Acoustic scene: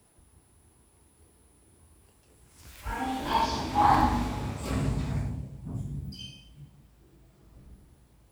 elevator